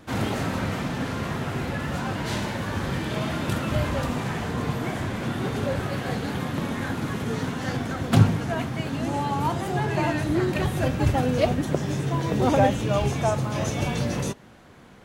Tokyo - Hiroo street
Walking down the main street in Hiroo on a Saturday afternoon in May 2008. Recorded on a Zoom H4 and is unprocessed apart from a low frquency cut and minor volume automation. General street atmos, footsteps, passing traffic, voices etc.
field-recording, hiroo, japan, japanese, street, tokyo, traffic, voice